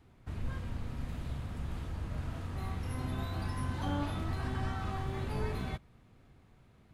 Recording of the carousel at the National Mall in DC.
carousel, merry-go-round, park, ride